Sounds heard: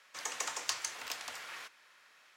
keyboard typing